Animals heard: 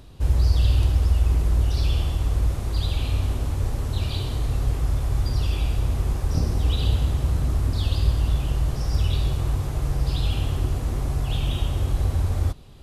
Red-eyed Vireo